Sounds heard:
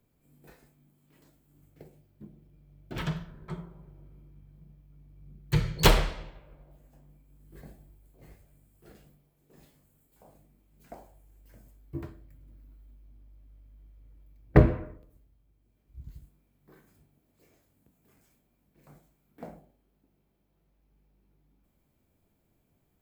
door open close, footsteps, wardrobe drawer open close